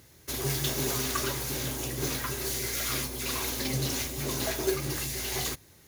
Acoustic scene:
kitchen